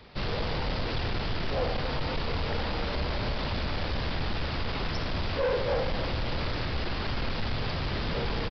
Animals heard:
Rufous-capped Warbler